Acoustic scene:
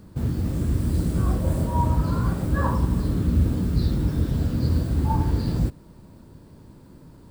residential area